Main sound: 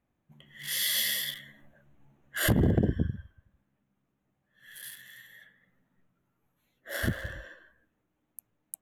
sigh